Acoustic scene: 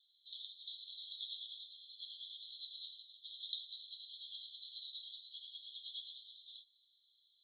restroom